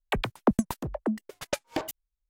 syndrum loop 128 bpm
this is a small loop made with the samples from that pack its at 128 bpm